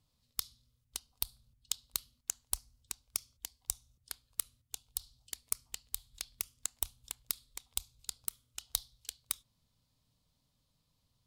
Clicking a Pen
Mus152, Pen